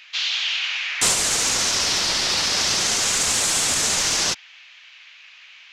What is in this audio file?
PAILLERY Celtill 2013 2014 son4
Sound creaded with Audacity from noises to ended to a firehose flow sound.
Two differents speed of flow has been fixed in this sound, first a less powerful flow and then a stronger one.
Applied effects :
- First part : fade out, changing speed (about 200%), changing pitch (about 20%), equalization (amplification down before 1kHz et after 10kHz),
- Second part : short opening amplification (3dB) changing speed (45%), changing pitch (-40%), wahwah (LFO frequency :0.4Hz, Deepness : 27%, Offset frequency : 74%, Resonance : 2.5)
Typologie : continu complexe
Morphologie :
Masse : son complexe
Timbre : acide, brutal
Grain : rugueux
Allure : le son ne comporte pas de vibrato
Dynamique : attaque violente et abrupte
Profil mélodique : variation serpentine
Profil de masse : calibre